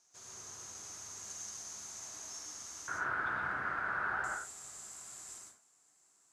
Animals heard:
Red-winged Blackbird